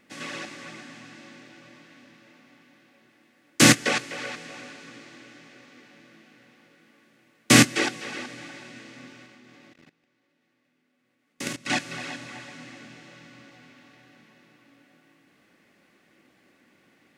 An energetic chord sequence repeated several times. Sounds like throwing some sonic fluid in space.
Both synthetic and organic.
Would fit for house or trance or any kind of music as long as you like synthesizers.
123bpm
Burst, Wide, 123bpm, Tape, Saturation, Trance, Energy, Sequence, Pad, Punch, Chords, Character, Power, House, Loud, Deep, Crunch, Synth